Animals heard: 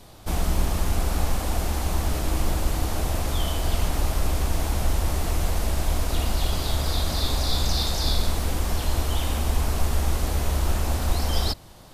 Blue-headed Vireo, Common Yellowthroat, Ovenbird